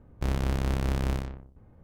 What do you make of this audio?
Ruff Bass
a scary bass sound with a bit of a lfo. sound created on my Roland Juno-106
bass, sifi